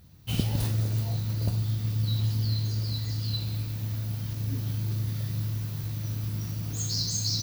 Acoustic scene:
park